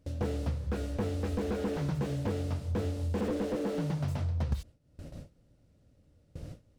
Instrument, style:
drum kit, rock